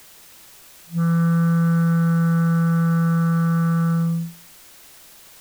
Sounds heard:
wind instrument and woodwind instrument, musical instrument, music